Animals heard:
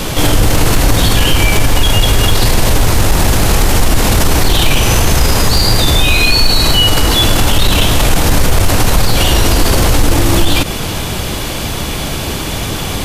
Black-throated Green Warbler, Eastern Wood pewee, Hermit Thrush, Red-eyed Vireo